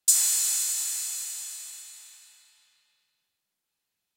CYMBAL RD-6
Samples from my Behringer RD-6 SR analog drum machine, which is a clone of the legendary ROLAND TR-606. BD, SD, CLAP, CHH, OHH, CYMBAL, LT, HT.
Recorded with a Behringer UMC 404 HD.
Analogue, Behringer, Drumcomputer, RD-6